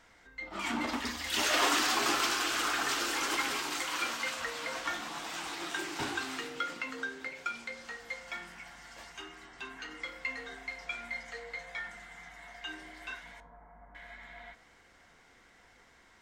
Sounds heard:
phone ringing, toilet flushing